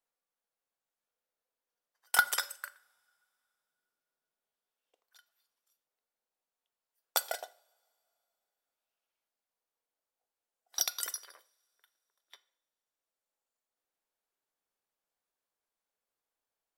bruits.chute.petite.urne.gravillons
different falls of a piece of faïence on light stones